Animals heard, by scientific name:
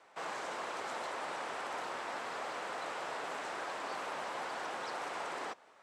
Chorthippus biguttulus